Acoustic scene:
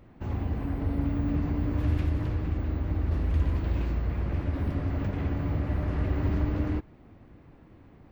bus